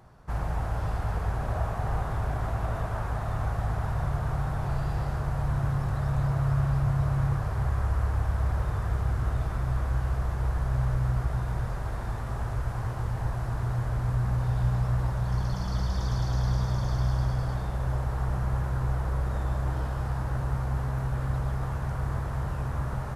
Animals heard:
Gray Catbird, Swamp Sparrow